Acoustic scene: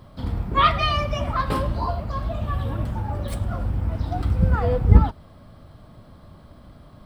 park